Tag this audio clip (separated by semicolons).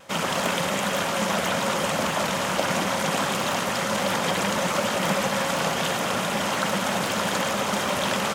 Ambience; Flow; Dam; Mortar; Creek; Nature; Water; Splash; River; Stream; Waterfall; Background